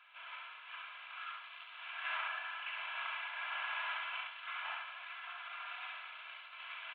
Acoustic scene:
elevator